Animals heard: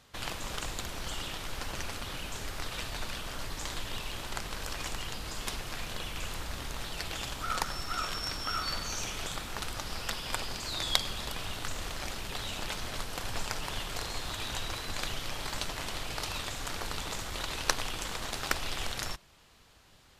American Crow, Black-throated Green Warbler, Red-eyed Vireo, Red-winged Blackbird